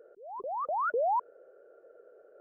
My third idea was a siren sound. To do it, I generated in Audacity a short whistle (with a sinusoïde wave) which I repeated 4 times (for the 4Th time, I slowed down the whistle). Then, I did a fade out and I changed the progressive variation of the heights.
alarm, siren, whistle